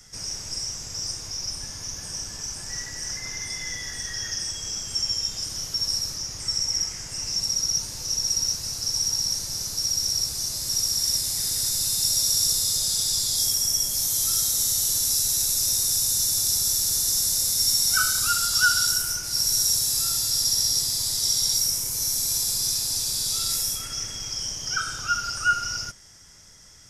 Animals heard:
Amazonian Grosbeak, Black-faced Antthrush, Buff-breasted Wren, Cinnamon-rumped Foliage-gleaner, Plain-winged Antshrike, Thrush-like Wren, White-throated Toucan, unidentified bird